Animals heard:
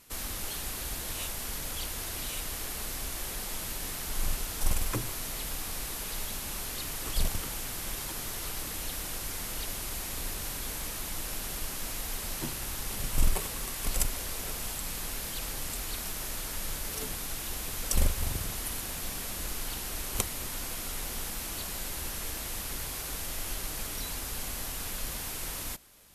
House Finch